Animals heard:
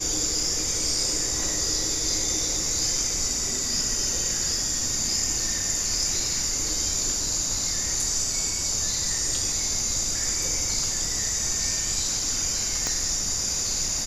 Cinereous Tinamou, Elegant Woodcreeper, Hauxwell's Thrush